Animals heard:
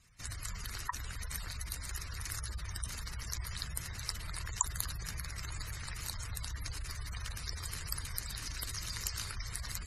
Ovenbird